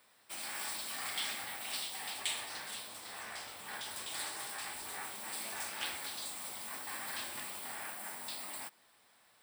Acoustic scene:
restroom